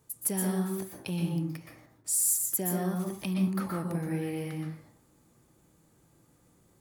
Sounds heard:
female speech and woman speaking, speech, human voice